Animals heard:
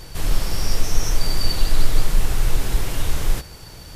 Black-throated Green Warbler